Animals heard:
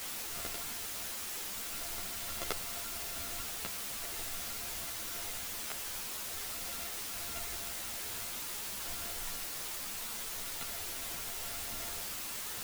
Hawaii Amakihi